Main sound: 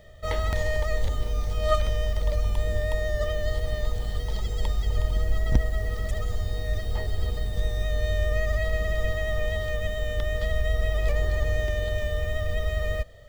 mosquito